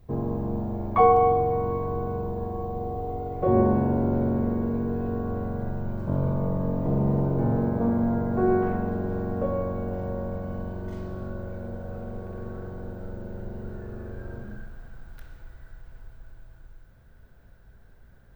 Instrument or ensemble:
solo piano